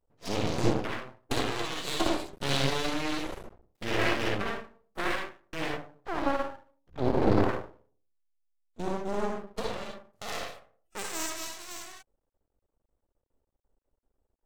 HAPPY BIRTHDAY REMASTERED
fart, flatulence, happy-birthday, comedy